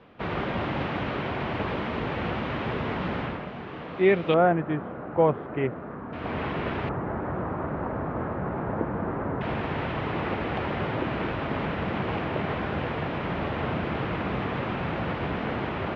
THE RATT02 1
Recorded next to an old water powerplant in Helsinki with a MKH60 to a SoundDevices 744T HD recorder.
field-recording, heavy-stream, waterfall